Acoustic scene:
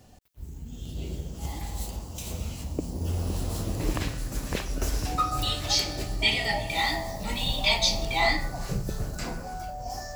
elevator